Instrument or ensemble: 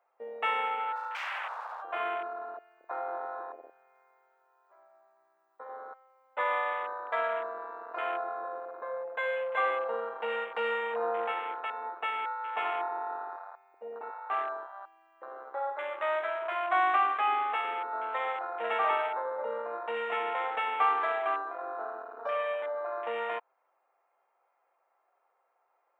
solo piano